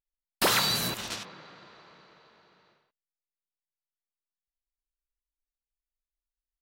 blizzard FX anime 80s cheesy 3
80s, anime, blizzard, cartoon, cartoonish, cheesy, fantasy, fx, processed, scifi